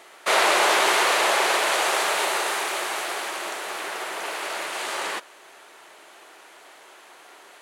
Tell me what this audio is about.
Seashore recorded from medium distance. Some faint seagulls can be heard in the background.
Zoom H4n with built-in XY capsules.
calm, flowing, lake, quiet, river, sea, sea-shore, shore, water